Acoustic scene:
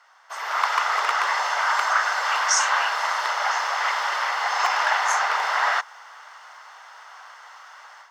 subway